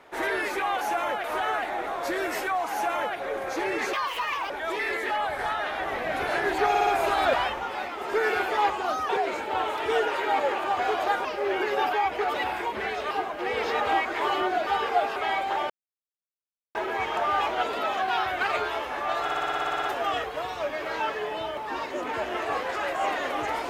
Recorded with a brandless voice recorder & edited the best parts together.
protest, shouting, riot, corona, fieldrecording, UK, covid1984, political, lockdown, demonstration